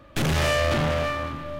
screechy guitar thing
A random sound from the guitar.
distortion, effect, electric, guitar